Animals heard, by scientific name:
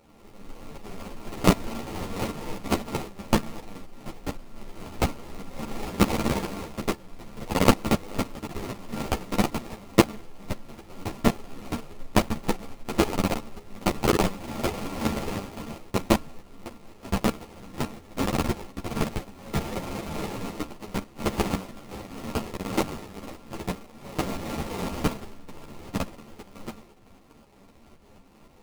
Dendropsophus minutus, Leptodactylus podicipinus, Phyllomedusa sauvagii, Physalaemus albonotatus, Pithecopus azureus